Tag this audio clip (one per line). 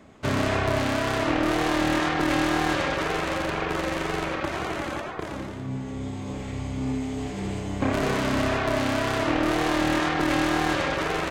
Noise
Bass
Music
Electronic